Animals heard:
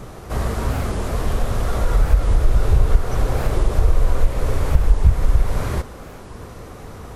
Canada Goose, Downy Woodpecker